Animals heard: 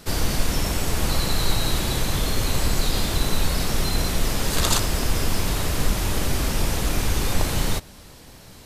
Winter Wren